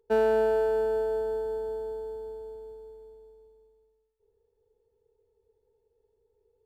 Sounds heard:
acoustic guitar, guitar, plucked string instrument, musical instrument, music